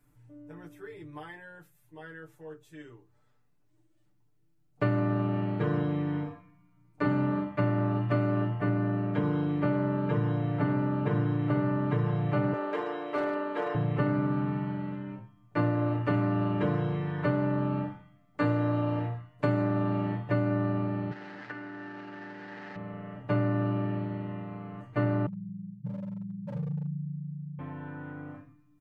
Practice Files from one day of Piano Practice (140502)
Logging, Piano, Practice